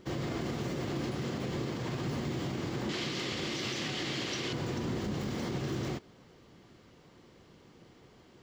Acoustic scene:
subway